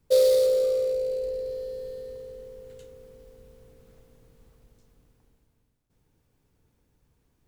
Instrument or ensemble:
mbira mavembe (gandanga)